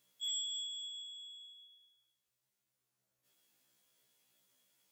Microwave Ping
Chime noise extracted from a recording of a microwave running. Shorter decay due to noise fade-in after initial chime. Recorded with Voice Record Pro on Samsung Galaxy S8 smartphone and edited in Adobe Audition.
bell, ding, household, kitchen, microwave